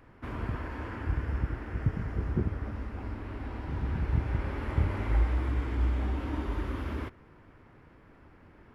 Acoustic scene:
street